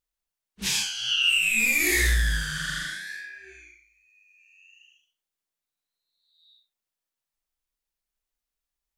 STING, HI TO LOW. Outer world sound effect produced using the excellent 'KtGranulator' vst effect by Koen of smartelectronix.